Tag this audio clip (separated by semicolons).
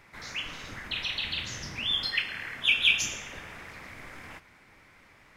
birds; frogs; night; summer